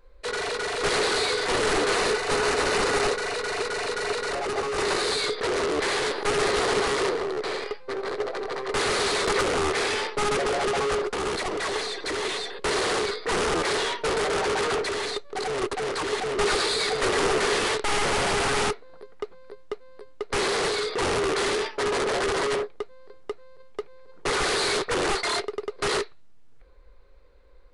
galacticpinball borked
Circuit bent miniature galactic pinball machine. Unfortunately these sounds were about as interesting as it got.